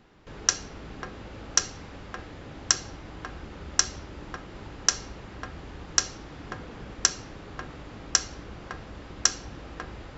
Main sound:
valve